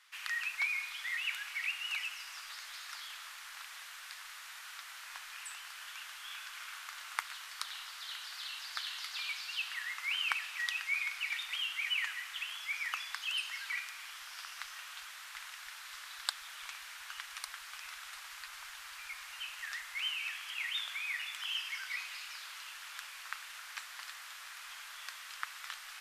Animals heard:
Black-throated Blue Warbler, Chestnut-sided Warbler, Ovenbird, Rose-breasted Grosbeak, Ruffed Grouse, Scarlet Tanager